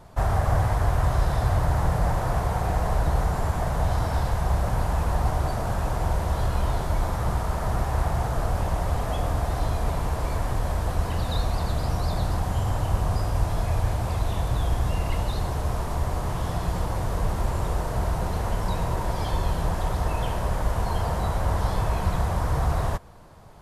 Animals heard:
Common Yellowthroat, Gray Catbird